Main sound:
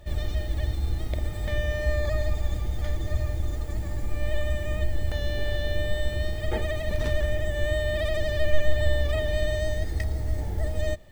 mosquito